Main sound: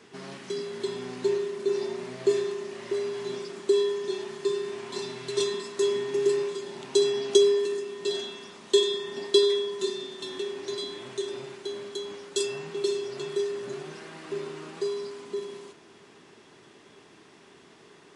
lawn mower